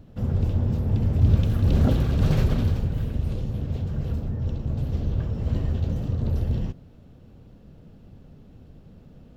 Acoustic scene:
bus